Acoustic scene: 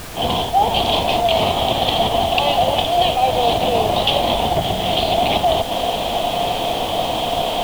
park